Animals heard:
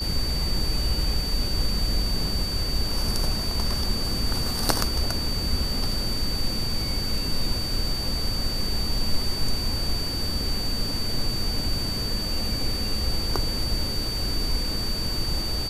Hermit Thrush